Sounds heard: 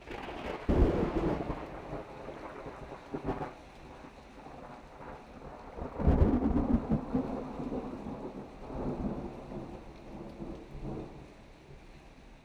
thunder, thunderstorm